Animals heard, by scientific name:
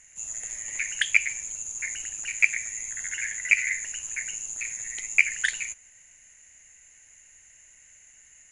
Leptodactylus podicipinus, Physalaemus albonotatus, Pithecopus azureus